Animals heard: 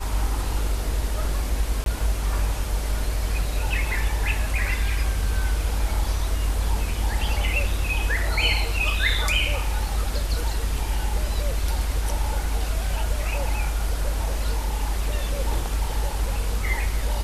White-browed Robin-Chat